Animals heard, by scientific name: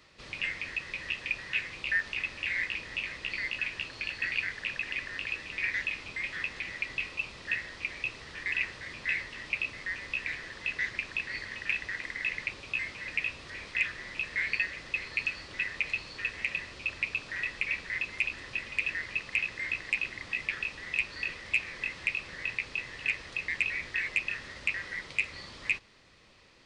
Boana bischoffi, Boana leptolineata, Sphaenorhynchus surdus